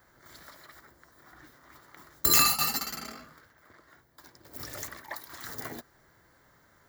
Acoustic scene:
kitchen